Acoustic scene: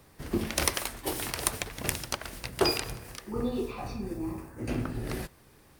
elevator